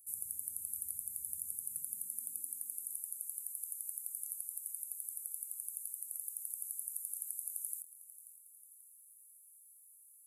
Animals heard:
American Robin